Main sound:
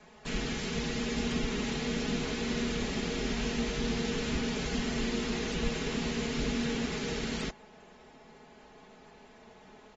fan